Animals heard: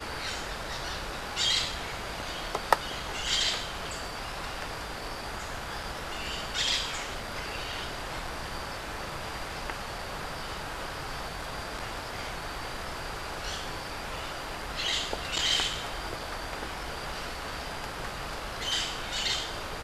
Crimson-fronted Parakeet